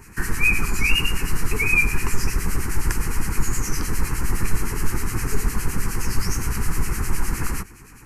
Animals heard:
Yellow-backed Oriole